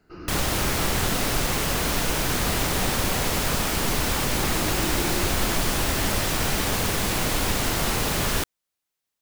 Wicked Stereo Stretch
Alien, Ambient, Audio, Background, cinematic, click, Dub, Dubstep, Effect, Electronic, Funny, game, Machine, movie, Noise, pop, project, Sci-Fi, Sound, Spooky, Strange, stretch, Synth, track, video, Weird, Whirl, whoosh